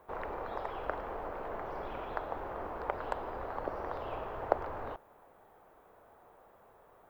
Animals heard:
Black-throated Green Warbler, Red-eyed Vireo